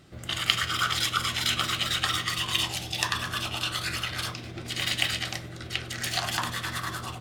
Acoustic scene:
restroom